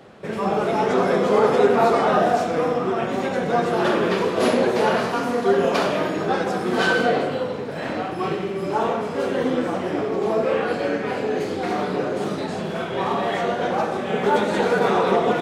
Indian Coffeehouse (M/S stereo)